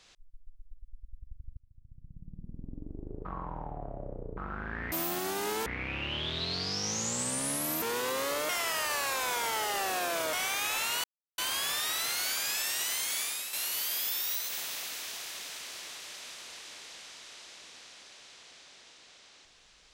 Riser Pitched 04b
Riser made with Massive in Reaper. Eight bars long.
dance, edm, percussion, synth, techno, trance